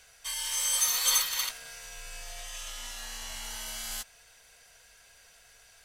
long glass break in reverse
a longer distorted sound of glass breaking, a lot of high pitched eerie noises, rising in volume at the end.
break, glass, reverse, shatter